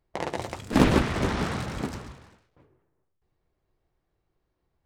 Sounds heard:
fire, fireworks, explosion